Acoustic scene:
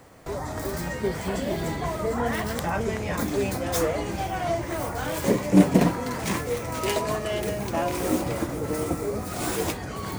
crowded indoor